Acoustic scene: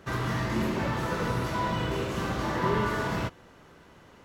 cafe